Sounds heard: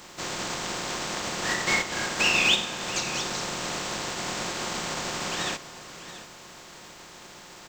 bird vocalization and bird call and bird song, bird, wild animals, animal